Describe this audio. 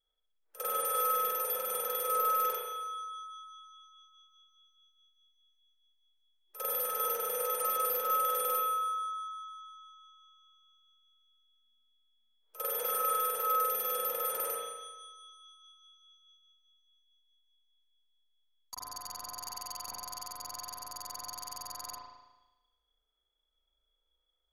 Full Matrix
for use in a streaming underground Hip Hop music video show
Matrix, Dial